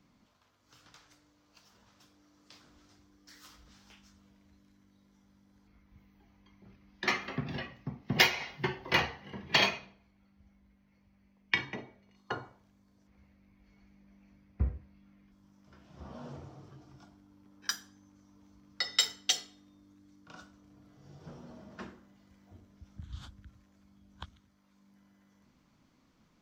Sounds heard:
cutlery dishes